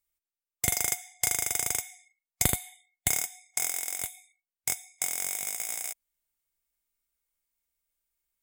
Taser/High Voltage discharge in glass tube
after recording a video (high voltage sparks in chlorine gas) i decided to upload these sweet sounds here
Oh and the video FAILED, on color change occurred
arc, electric, electricity, high-voltage, ozone, plasma, shock, spark, taser, zap